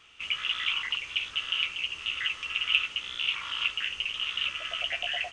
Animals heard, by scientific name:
Boana bischoffi, Rhinella icterica, Scinax perereca, Sphaenorhynchus surdus